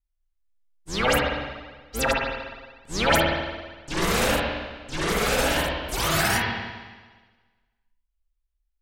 Weird sliding positive user interface sounds.
Generated in SuperTron 2.6 and then time/shift pitched in Audacity.
Plaintext:
HTML: